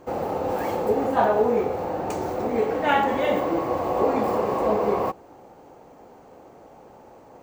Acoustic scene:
subway station